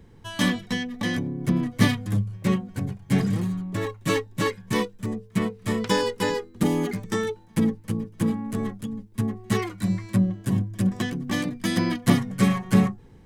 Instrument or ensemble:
acoustic guitar